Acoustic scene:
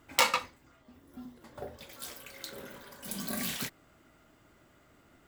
restroom